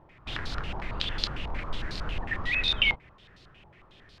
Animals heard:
Ovenbird, Red-eyed Vireo, Unknown, Wood Thrush